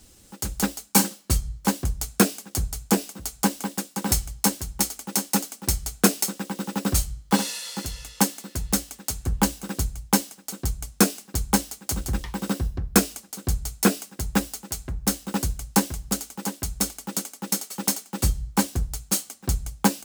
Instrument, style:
drum kit, dance